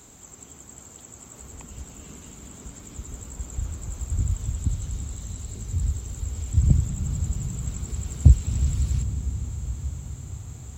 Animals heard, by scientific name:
Gryllodes sigillatus